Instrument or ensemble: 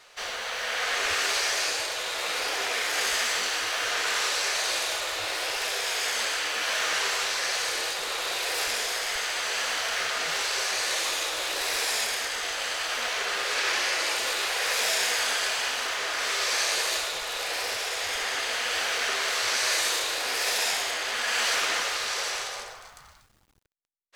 ocean drum